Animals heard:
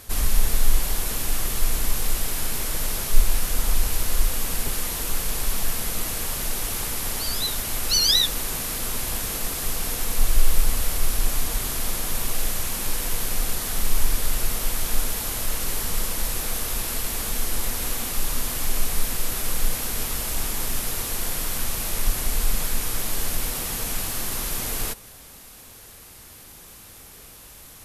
Hawaii Amakihi